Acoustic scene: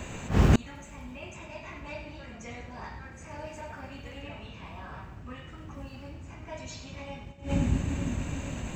subway